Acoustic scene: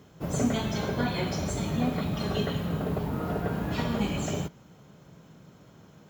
subway station